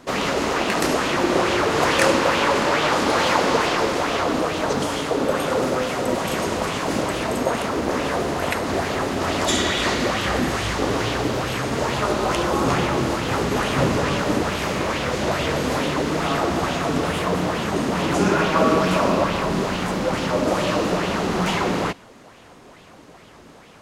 train station hall - Bahnhofshalle
train station hall incoming passengers
bahnhofshalle, hall, train